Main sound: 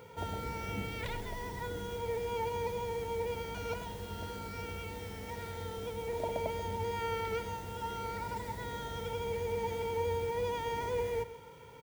mosquito